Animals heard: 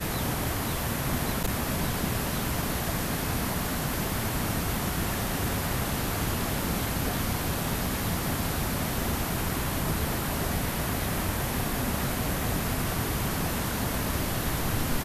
Gray-crowned Rosy-Finch